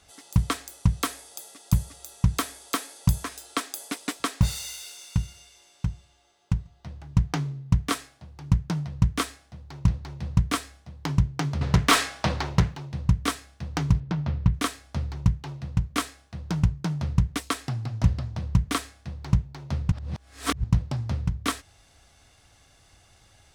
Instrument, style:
drum kit, rock